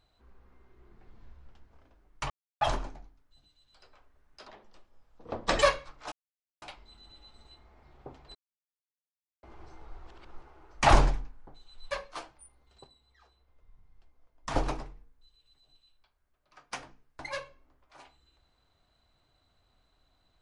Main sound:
alarm